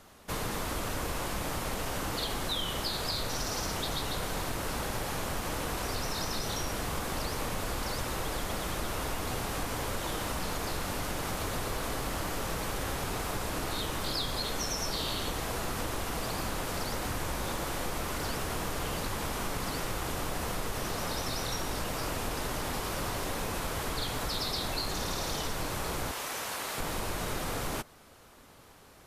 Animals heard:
Dusky Flycatcher, Fox Sparrow, MacGillivray's Warbler, Mountain Chickadee